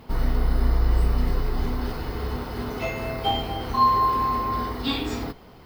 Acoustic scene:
elevator